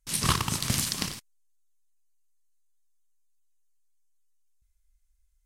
eaten paper
short and little effected sound of crunched paper
crunchy, folding, paper